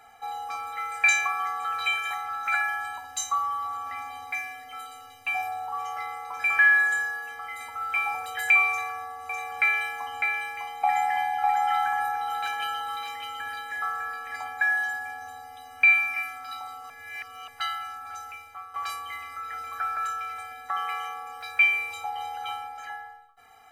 5.1 in file name is nothing to do with surround sound.